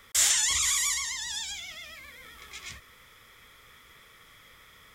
Recording of the hinge of a door in the hallway that can do with some oil.
hinge, creaking, creak